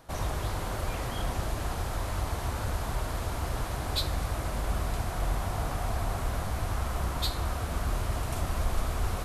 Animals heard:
Red-winged Blackbird